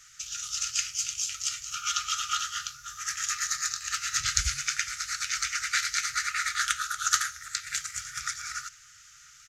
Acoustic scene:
restroom